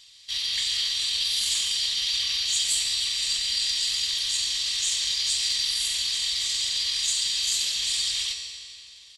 Thailand jungle night heavy crickets